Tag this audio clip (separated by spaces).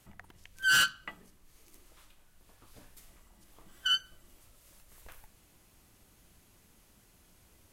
Sint-Laurens Snap